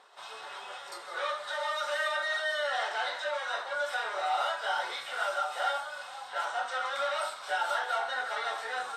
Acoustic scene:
crowded indoor